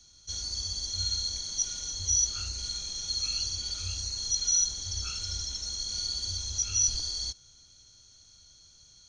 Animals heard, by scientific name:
Boana albomarginata, Scinax alter